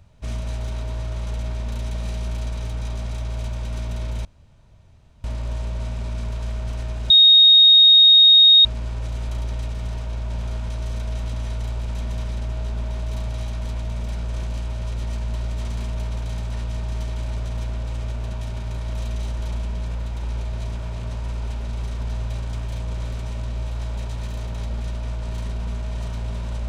The old, ragged ventilation-unit of a Beach House on Bimini Island
Recorded with a Sony PCM-M10